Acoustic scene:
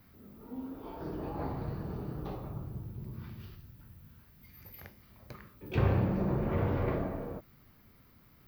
elevator